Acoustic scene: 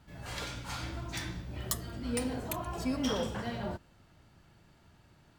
restaurant